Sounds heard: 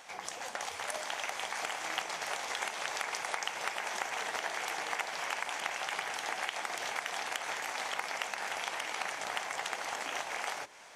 applause, human group actions